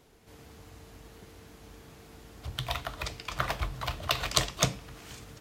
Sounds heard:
keyboard typing